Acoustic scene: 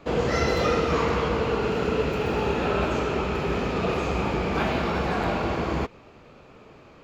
subway station